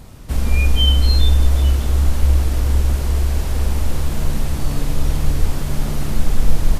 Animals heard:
Hermit Thrush